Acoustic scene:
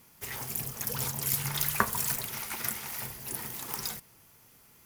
kitchen